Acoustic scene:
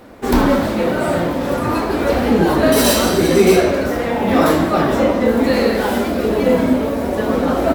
crowded indoor